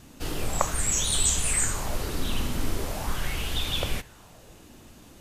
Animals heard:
Blackburnian Warbler, Red-eyed Vireo